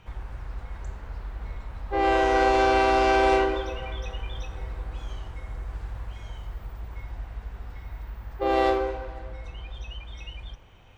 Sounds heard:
train, rail transport, vehicle